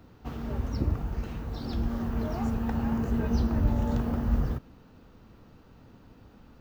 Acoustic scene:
park